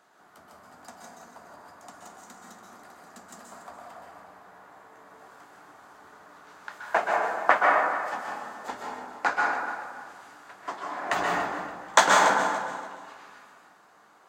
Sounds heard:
footsteps, keyboard typing, window open close